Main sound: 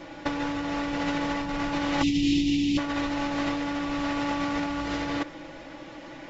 fan